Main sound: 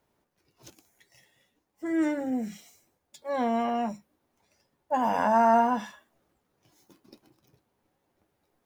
sigh